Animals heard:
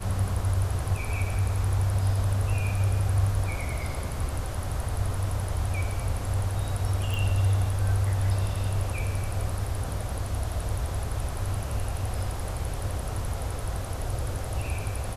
Baltimore Oriole